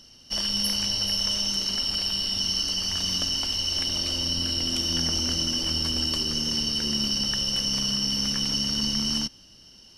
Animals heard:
White-eared Ground-Sparrow